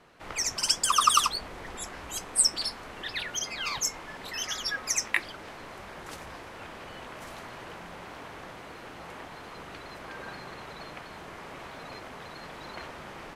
Tui bird, distant Tui birds, background waves
A New Zealand Tui bird singing. The bird sits in a bush close-by and produces various colourful noises with short breaks. Other, more distant Tuis answering. In the background the waves of the ocean, slight wind. The Tui hops from branch to branch. Towards the end a soft cricket.
Post-processing: a soft low-shelf to weaken the noise of the wind.
New-Zealand, bird, field-recording, nature, birdsong